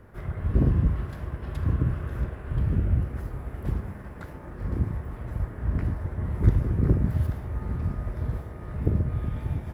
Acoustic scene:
residential area